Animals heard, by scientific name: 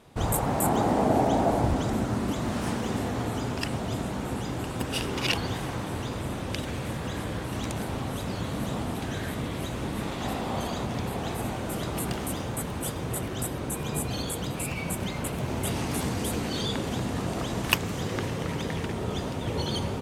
Yoyetta celis